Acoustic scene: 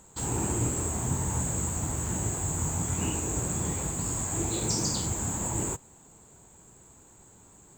park